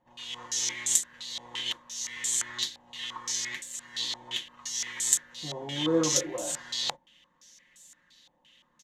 Short recording of a Jacob's Ladder constructed by a friend of mine.
This was taken from the audio track of a video shoot. Recorded with the internal microphone of a Sony DCR-TRV8 Handycam.
Still frame from the video: